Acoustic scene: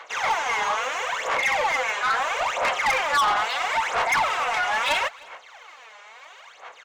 subway